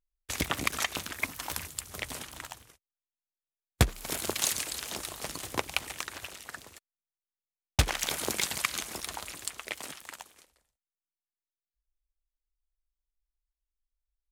Foley Impact Stones Strong Debris Stereo DS
Impact on Stone (x3) - Strong with debris.
Gears: Zoom H5 - Tascam DR05 - Rode NTG4+
dr05, rode